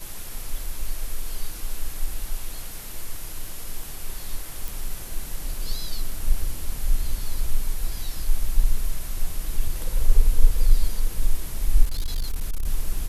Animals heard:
Hawaii Amakihi